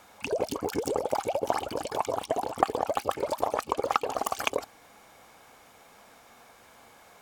Blowing through a straw into a bottle of water.